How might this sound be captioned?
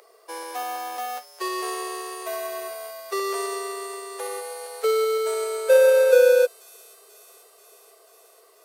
8-bit chord loop